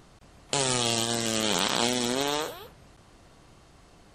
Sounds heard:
fart